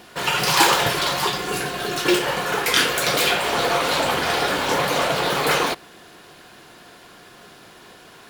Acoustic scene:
restroom